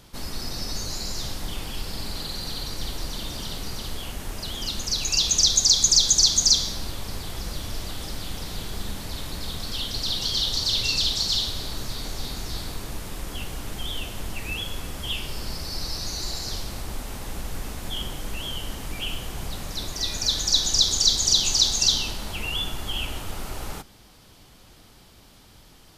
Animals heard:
Chestnut-sided Warbler, Ovenbird, Pine Warbler, Scarlet Tanager, Wood Thrush